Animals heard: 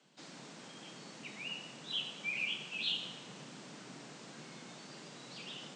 Ovenbird, Red-eyed Vireo, Scarlet Tanager, Winter Wren